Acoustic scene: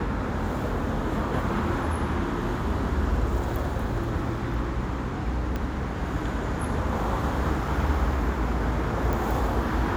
street